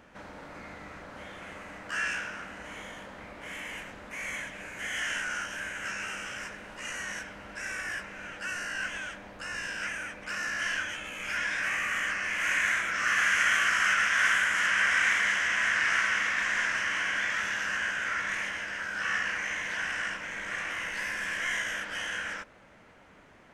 Flock of crows fly & croak around a house in Ostankinskiy district, Moscow
Roland R-26 XY mics